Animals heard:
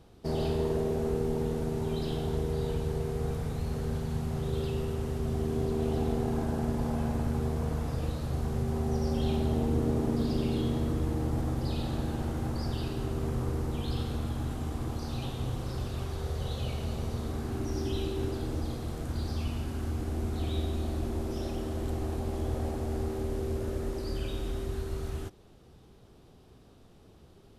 Red-eyed Vireo